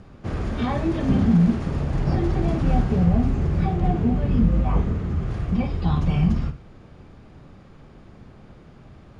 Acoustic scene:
bus